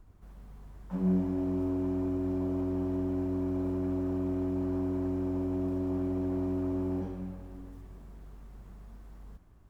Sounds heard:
organ, keyboard (musical), musical instrument, music